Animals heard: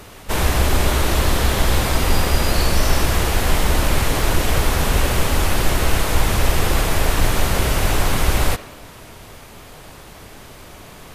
Black-throated Green Warbler